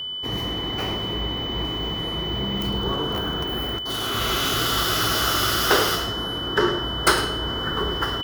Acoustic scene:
cafe